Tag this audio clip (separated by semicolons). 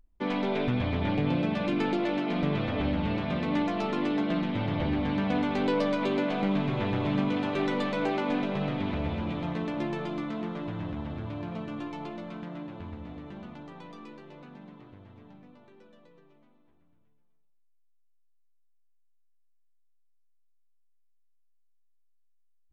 arpeggiator; ascending; bass; build-up; cinema; cinematic; climactic; climax; credits; crescendo; decelerating; descending; end; film; finale; happy; melancholic; movie; outro; repetition; reveal; sad; sequence; slow; sound; strings; synth; tension; trailer; transition